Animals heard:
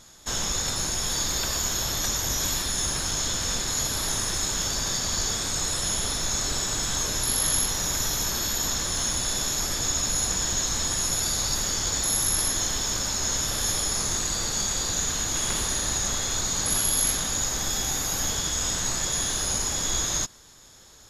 unidentified bird